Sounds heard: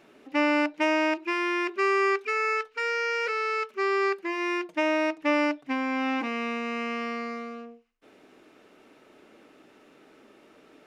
wind instrument and woodwind instrument, musical instrument, music